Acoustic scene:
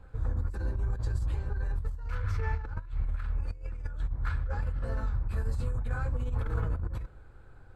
car